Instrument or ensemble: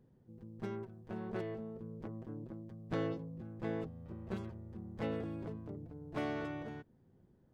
acoustic guitar